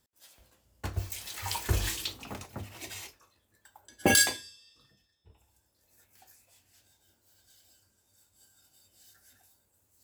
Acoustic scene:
kitchen